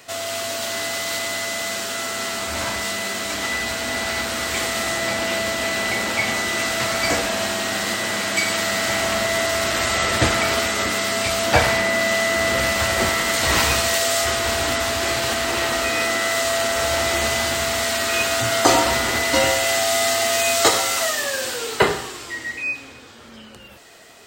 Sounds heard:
cutlery dishes, microwave, running water, vacuum cleaner